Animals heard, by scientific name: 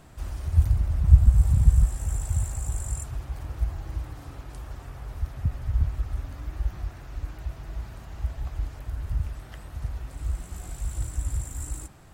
Tettigonia cantans